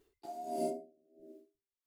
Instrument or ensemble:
kalimba